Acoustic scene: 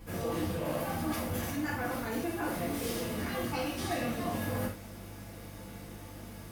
restaurant